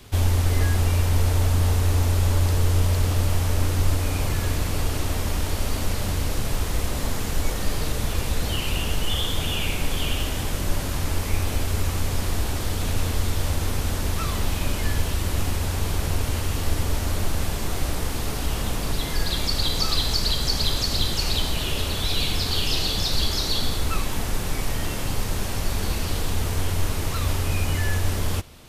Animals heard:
American Crow, Ovenbird, Scarlet Tanager, Wood Thrush, Yellow-bellied Sapsucker